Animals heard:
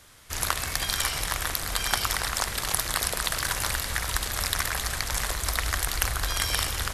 Blue Jay